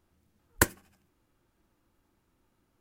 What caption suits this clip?
Arrow Impact 4
Sound of an arrow's impact/hitting its target. Originally recorded these for a University project, but thought they could be of some use to someone.